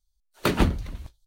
Falling Thud
Made by smashing a pillow into a wall.